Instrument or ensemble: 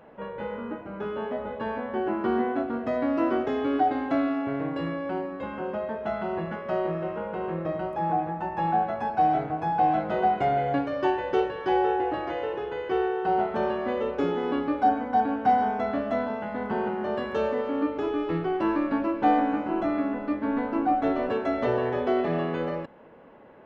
solo piano